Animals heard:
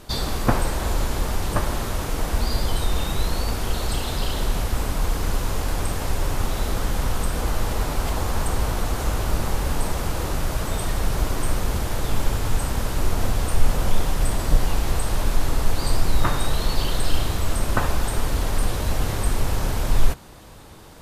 Eastern Wood pewee, Mourning Warbler